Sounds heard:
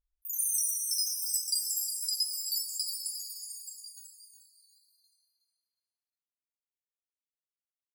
chime, bell